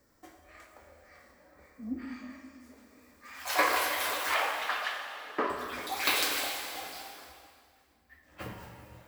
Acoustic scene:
restroom